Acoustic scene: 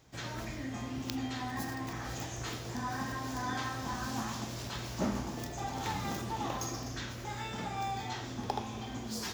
cafe